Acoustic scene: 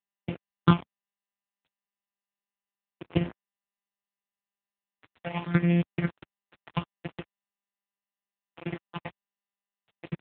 kitchen